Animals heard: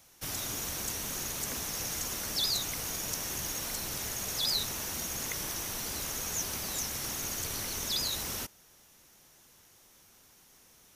African Pipit